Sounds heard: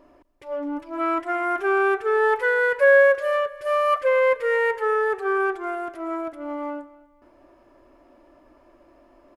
wind instrument and woodwind instrument, musical instrument, music